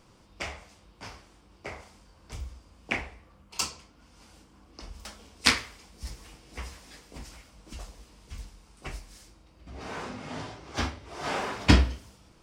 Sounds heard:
footsteps, light switch, wardrobe drawer open close